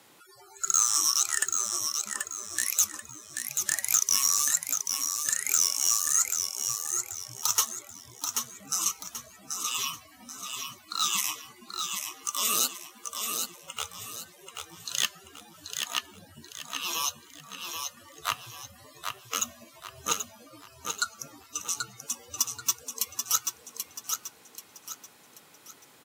comb teeth zip
running my nails along the teeth of a comb